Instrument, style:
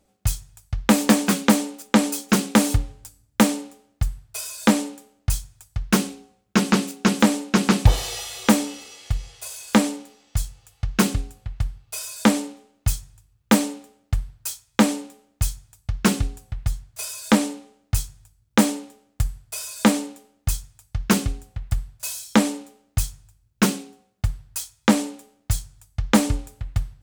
drum kit, funk